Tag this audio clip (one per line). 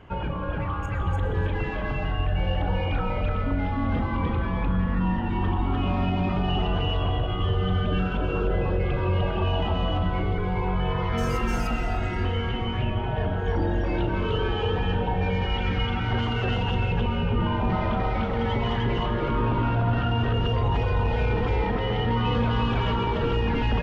ADPP
ambient
atmosphere
atonal
background
creepy
dark
drama
electronic
experimental
haunted
horror
music
noise
scary
science-fiction
sci-fi
sinister
spooky
suspense
thriller
weird